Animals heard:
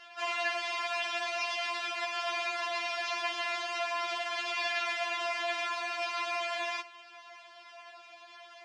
American Goldfinch, White-breasted Nuthatch